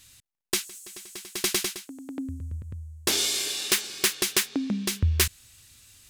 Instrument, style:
drum kit, neworleans